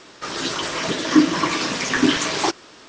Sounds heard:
toilet flushing